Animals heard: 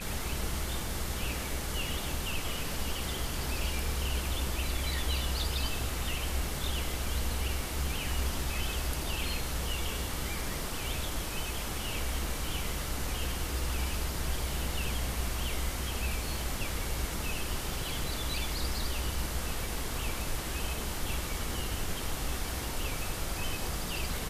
American Robin, Dark-eyed Junco, Townsend's Solitaire, Yellow-rumped Warbler